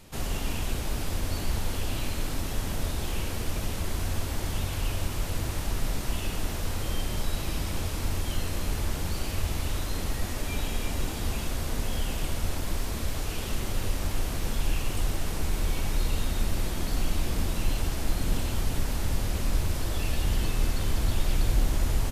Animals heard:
Eastern Wood pewee, Hermit Thrush, Red-eyed Vireo